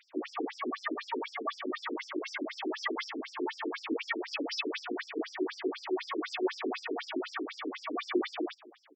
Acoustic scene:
park